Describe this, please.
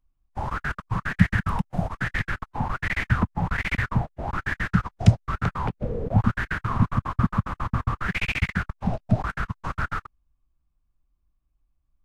This is a sound effect I made by messing around in Garage Band. It started out with a sound-effect of me typing, but I played around with the FX and now we have something strange.